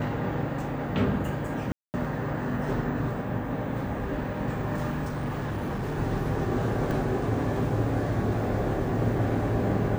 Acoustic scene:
elevator